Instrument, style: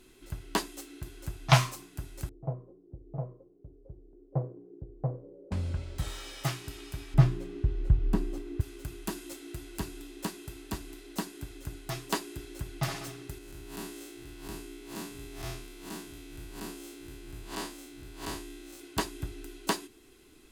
drum kit, latin